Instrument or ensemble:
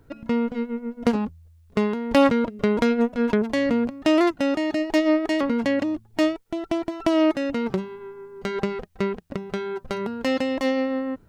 acoustic guitar